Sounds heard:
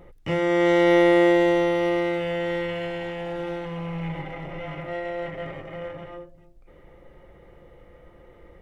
bowed string instrument, musical instrument, music